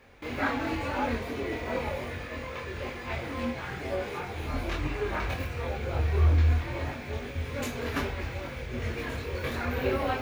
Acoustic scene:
crowded indoor